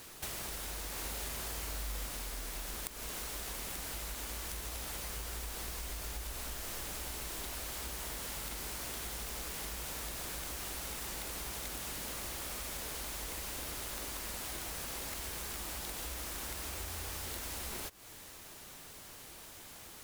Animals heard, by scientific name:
Omocestus petraeus